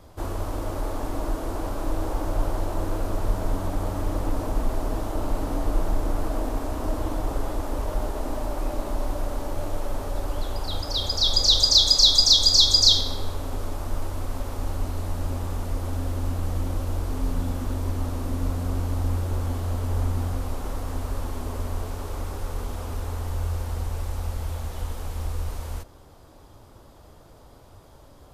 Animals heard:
Ovenbird